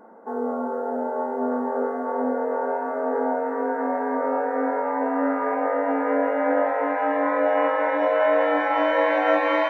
Clang Cinematic Reversed With Deep Kick (Rising)
Gradually rising pitch version of Clang Cinematic Reversed With Deep Kick.
climactic, glissando, transition, cinematic